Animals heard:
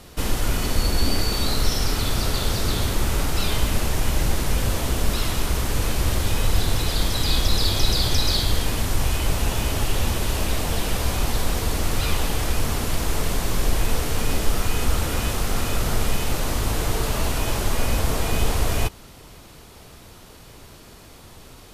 Black-throated Green Warbler, Ovenbird, Red-breasted Nuthatch, Yellow-bellied Sapsucker